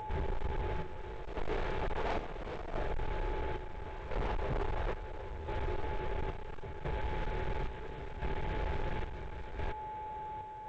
double-decker train passenger wiesel austria interior 01
An interior recording inside an austrian double-decker passenger train ("Wiesel").
Recorded with the Sony PCM-D100.
background-sound, wagon, ambient, inside, passenger, atmos, double-decker, pcm-d100, atmosphere, atmo, soundscape, austria, oebb, field-recording, railway, interior, ambience, travel, passenger-wagon, sony, wiesel, train